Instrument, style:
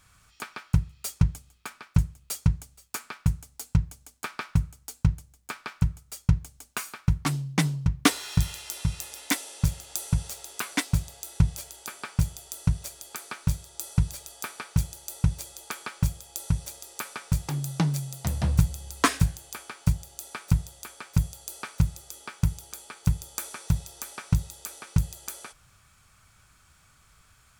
drum kit, afrobeat